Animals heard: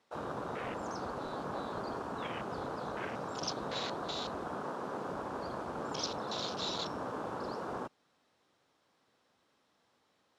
Dusky Flycatcher, Mountain Chickadee, Mountain Quail